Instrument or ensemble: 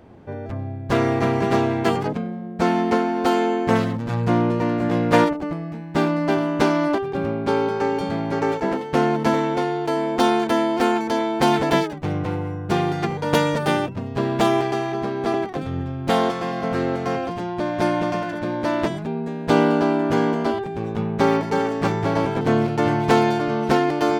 acoustic guitar